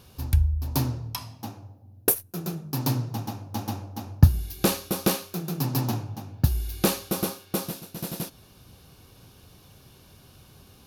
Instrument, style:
drum kit, rock